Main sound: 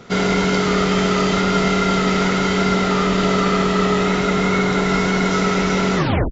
pump